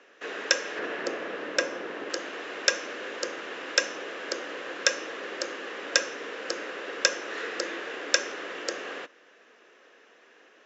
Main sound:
valve